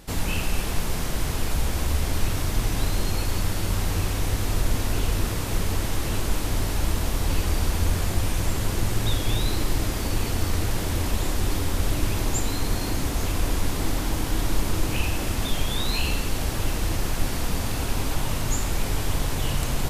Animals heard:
Black-capped Chickadee, Black-throated Green Warbler, Eastern Wood pewee, Great Crested Flycatcher